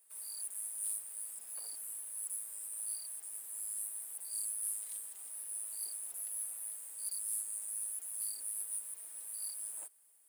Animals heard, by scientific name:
Neoconocephalus triops